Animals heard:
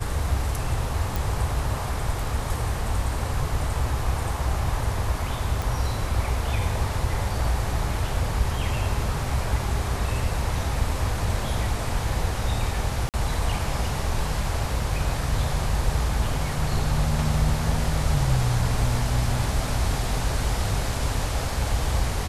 Gray Catbird